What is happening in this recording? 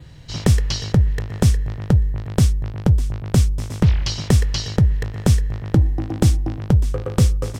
Sicily House Extra
Sicily House Beats is my new loop pack Featuring House-Like beats and bass. A nice Four on the Floor dance party style. Thanks! ENJOY!
chilled-house, house, bassy, dance, italy, 125bpm, four-on-the-floor, beat